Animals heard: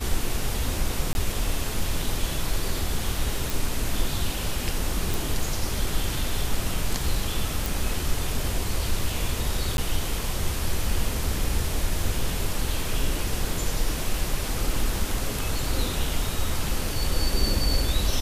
Black-capped Chickadee, Black-throated Green Warbler, Eastern Wood pewee, Red-eyed Vireo